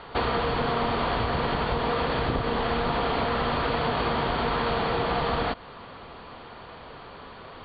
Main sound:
fan